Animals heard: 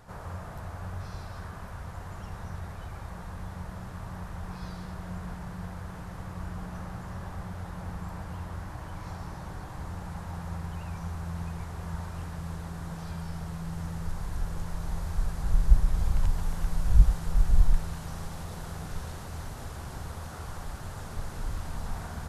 American Robin, Gray Catbird